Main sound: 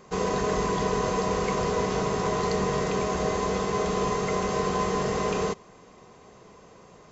pump